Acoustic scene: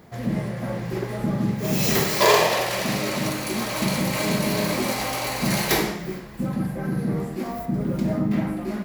cafe